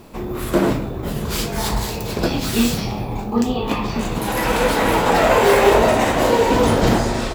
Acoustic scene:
elevator